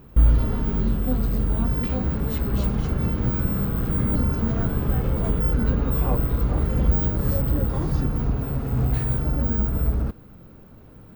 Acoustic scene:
bus